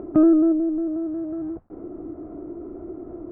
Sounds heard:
guitar, plucked string instrument, musical instrument, music